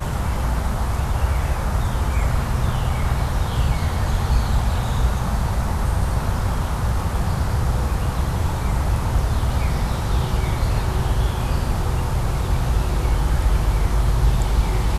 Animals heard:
Northern Cardinal